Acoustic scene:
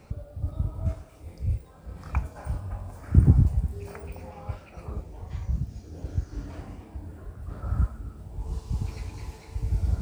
elevator